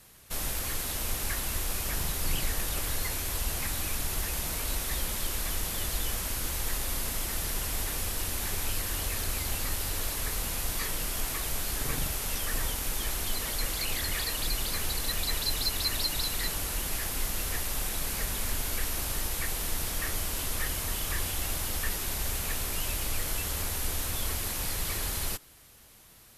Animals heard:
Erckel's Francolin, Hawaii Amakihi